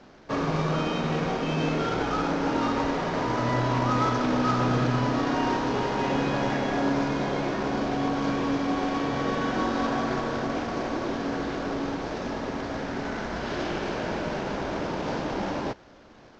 This recording is done with the roalnd R-26 on a trip to barcelona chirstmas 2013